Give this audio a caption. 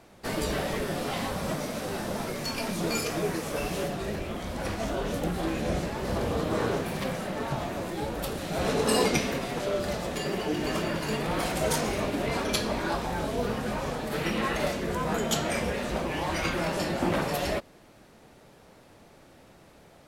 Crowd talking in Restaurant Eye, Amsterdam
Zoom iQ6 X/Y recording of a busy Dutch restaurant, EYE in Amsterdam.
conversation, chatter, soundscape, talking, eye, dutch, people, ambience, ambient, chat, crowd, walla, ambiance, background-sound, general-noise, amsterdam, atmosphere, voices, atmos, field-recording, restaurant